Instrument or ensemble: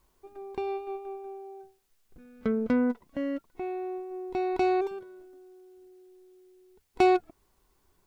acoustic guitar